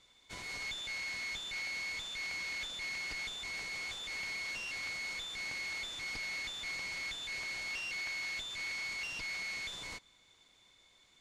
AT&T Cordless Phone with computer noise AM Radio
Electro-magnetic interference from a desktop computer, and an AT&T; cordless phone handset CL82301 when held near the internal Ferrite antenna on the back right of a 13-year-old boombox listening to the AM broadcast band. Recorded 2 years ago so I forget where I was listening. Recorded with Goldwave from line-in. You hear EMI from the computer at first, then I bring the phone on standby near the radio and you hear a series of nearly pure tones. The phone comes on and you hear a distorted dial tone. I move the phone away from the radio for a few seconds and you hear the computer again, then I bring the phone near and you hear a distorted busy signal. I disconnect and the phone continues sending to the base for a few seconds so you just hear a hum, then the idle tones are heard, then the computer noise as I remove the phone.
distorted, busy-signal, EMF, dial-tone, radio-interference, EMI, sequence-of-tones, interference, hum, noise, beep, pulse, desktop, tones, computer, glitch, cordless-phone, digital, am-radio, electro-magnetic, buzz, electronic